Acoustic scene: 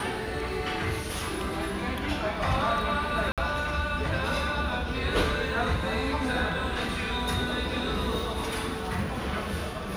restaurant